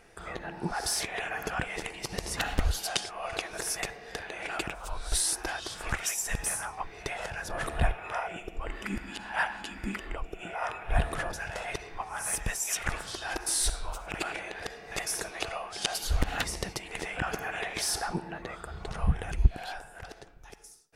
Demonic voice 002
Quick reverse reverb on a few layers of Swedish lines i was doing for a roleplay game. Enjoy.
anxious, phantom, Gothic, spooky, dramatic, nightmare, scary, bogey, hell, haunted